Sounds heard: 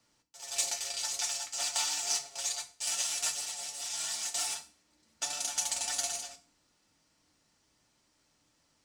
insect, wild animals, animal